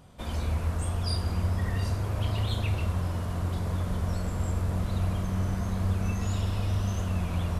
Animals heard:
Gray Catbird